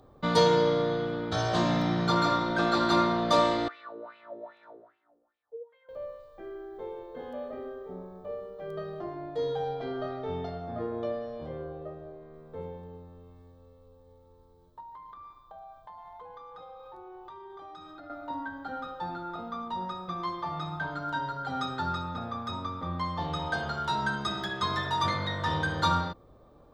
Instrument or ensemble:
solo piano